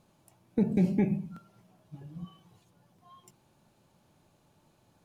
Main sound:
laughter